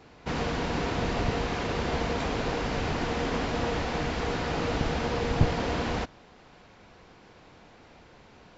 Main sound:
fan